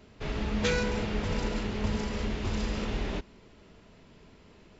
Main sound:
slide rail